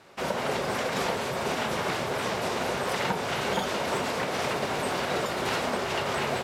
Coal supply on a conveyor belt. Please write in the comments where you used this sound. Thanks!